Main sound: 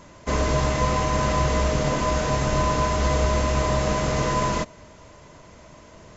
fan